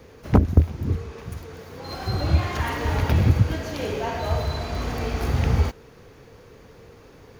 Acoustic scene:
subway station